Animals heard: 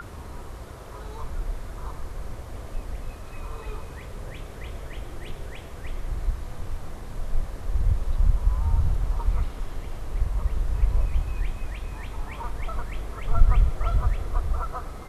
Canada Goose, Northern Cardinal, Tufted Titmouse